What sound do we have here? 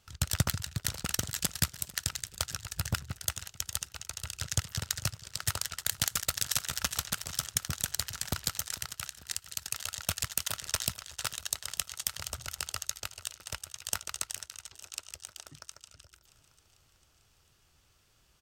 Recorded me bashing on the buttons of my SNES controller, as there weren't really any sound effects on here that captured the kind of button mashing I wanted, so I did my own!